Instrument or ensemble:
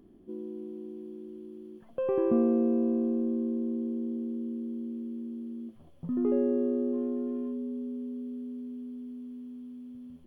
electric guitar